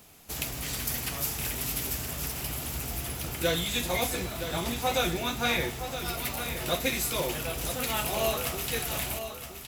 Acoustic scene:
crowded indoor